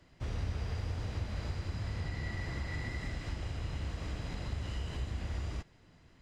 There is a point about 20 seconds in were it gets to hot, but non the less (IMHO)
is a very useable stereo recording
fx, sound